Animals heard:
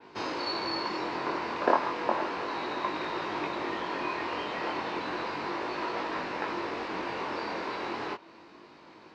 Black-throated Green Warbler, Hermit Thrush, Winter Wren